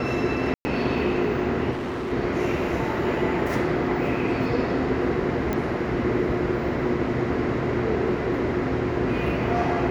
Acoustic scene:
subway station